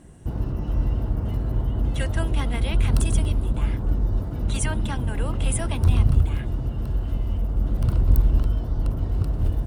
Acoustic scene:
car